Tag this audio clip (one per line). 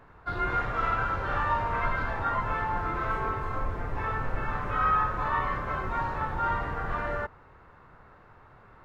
departure
ferry
field-recording
horn
music
ship
shipshorn
siren